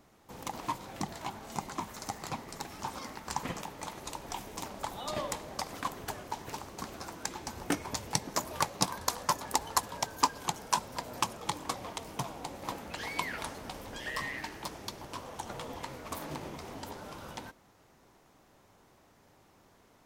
horse walking on paving stones, some voices in background. Recorded with Edirol R09, internal mics
city, cobble, field-recording, horse-cart